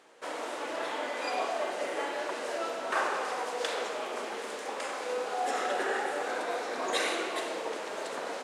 ambient sound inside the Liège Guillemins train station.
recorded on tascam dr-08.